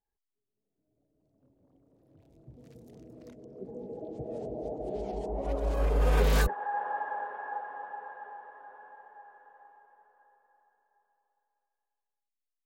The soundtrack to the titular message that plays before a movie.
Created using sampling and granular synthesis.
cinematic, film, composite, movie, buildup, melodic, experimental, soundscape